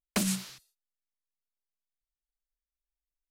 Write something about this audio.
Dubstep Snare 7
A fully synthesized snare made in FL Studio that has not been processed that much.